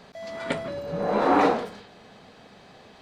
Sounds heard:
subway and metro and underground, rail transport, vehicle